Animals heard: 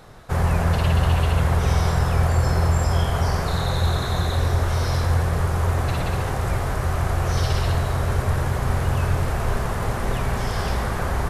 Baltimore Oriole, Gray Catbird, Song Sparrow